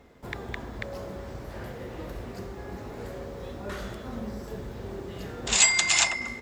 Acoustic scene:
cafe